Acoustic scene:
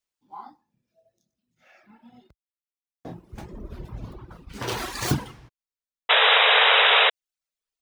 elevator